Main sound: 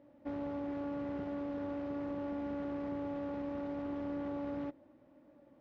fan